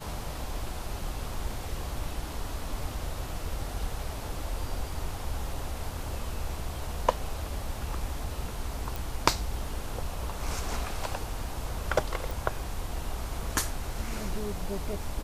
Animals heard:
American Robin